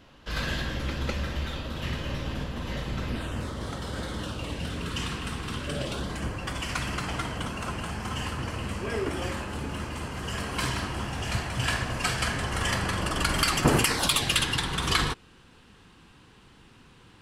Pegasus starting
Restored 1929 Model A Ford truck starting up. The vehicle was used as a bookmobile in Everett, Washington from 1929 to 1950.